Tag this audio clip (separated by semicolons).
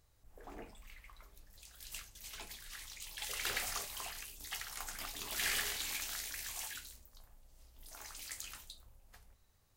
clean; cleaning; dust-cloth; dustcloth; extracted; water